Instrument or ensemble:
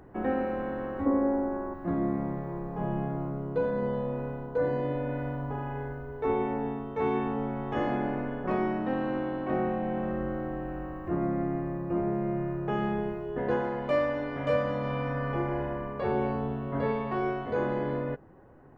solo piano